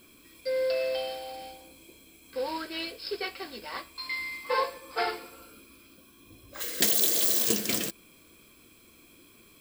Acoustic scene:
kitchen